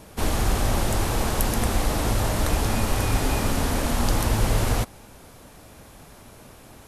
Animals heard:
Tufted Titmouse